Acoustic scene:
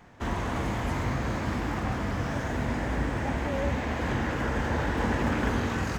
street